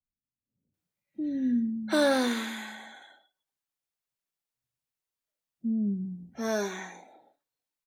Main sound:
sigh